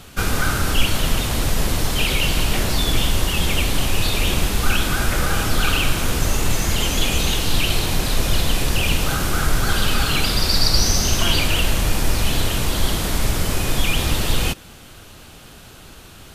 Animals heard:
American Crow, Black-and-white Warbler, Black-throated Blue Warbler, Ovenbird, Red-eyed Vireo, Wood Thrush